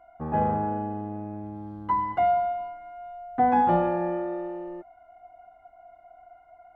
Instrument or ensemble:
solo piano